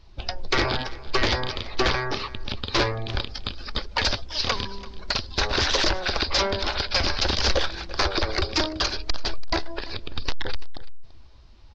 stretching a rubber band on a plastic box
I was playing with a rubber band I stretched out on a plastic box for pencils and things, stretching it back and forth seeing what happened
band, box, plastic, rubber, stretch